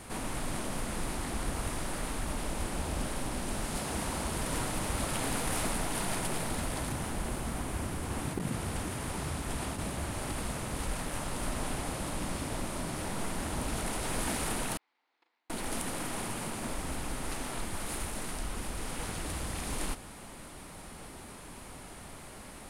Waves at Yaquina Bay in Oregon. Slight wind.